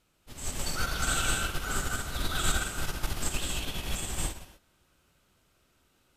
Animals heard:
American Crow, Red-eyed Vireo, Unknown Mammal